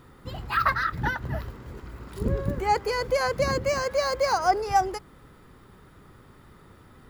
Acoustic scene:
residential area